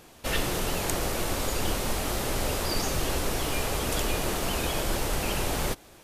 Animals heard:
American Robin, Pacific-slope Flycatcher, Steller's Jay